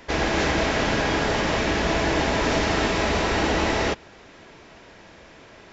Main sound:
fan